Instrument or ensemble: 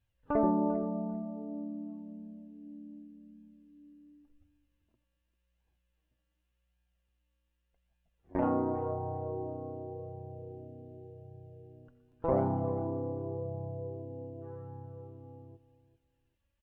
electric guitar